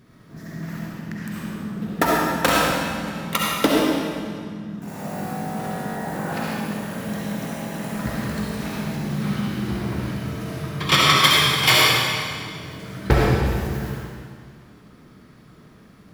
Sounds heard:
coffee machine, cutlery dishes, footsteps, light switch, running water, wardrobe drawer open close